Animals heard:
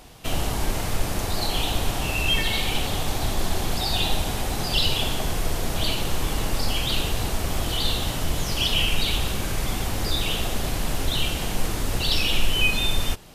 Red-eyed Vireo, Wood Thrush